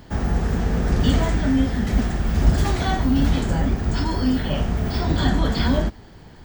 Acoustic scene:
bus